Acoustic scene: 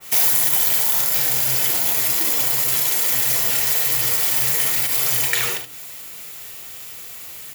restroom